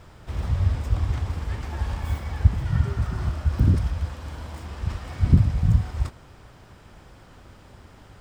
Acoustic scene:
residential area